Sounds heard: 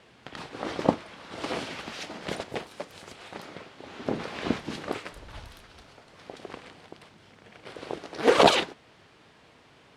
zipper (clothing), domestic sounds and home sounds